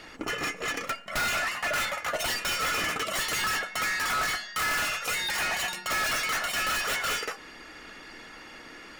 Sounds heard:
dishes and pots and pans, domestic sounds and home sounds